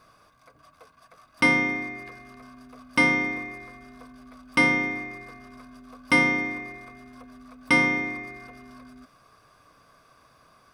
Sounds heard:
clock, mechanisms